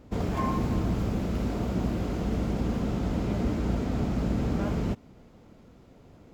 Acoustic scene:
subway